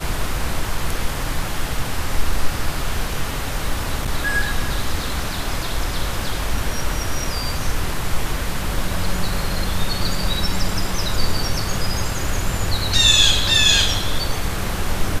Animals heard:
Black-throated Green Warbler, Blue Jay, Ovenbird, Winter Wren